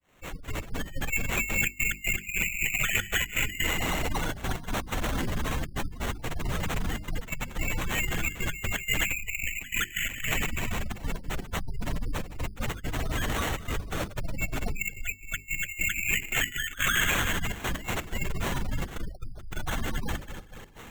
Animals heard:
Golden-crowned Kinglet, Vesper Sparrow